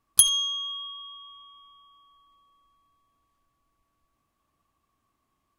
A desk bell being rung. Recorded with Zoom H1n.